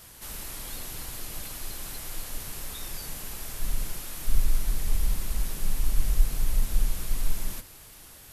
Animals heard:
Hawaii Amakihi